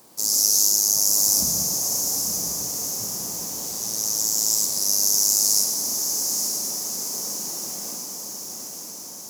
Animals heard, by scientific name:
Stenobothrus nigromaculatus